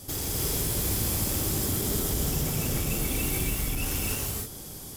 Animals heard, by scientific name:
Neotibicen lyricen